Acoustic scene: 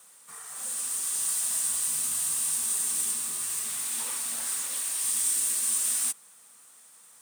restroom